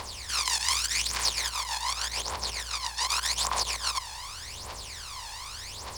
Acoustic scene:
restroom